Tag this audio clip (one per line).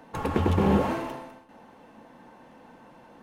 MACHINE
MOTOR
Operation
mechanical